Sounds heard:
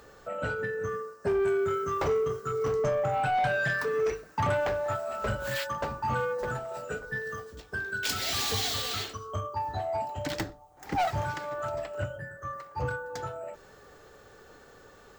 footsteps, phone ringing, window open close